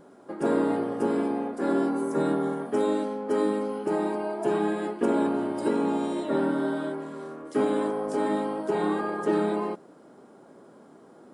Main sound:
piano